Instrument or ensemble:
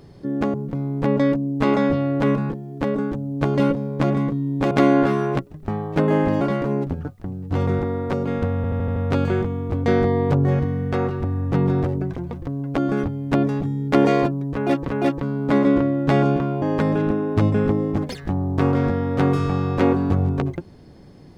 acoustic guitar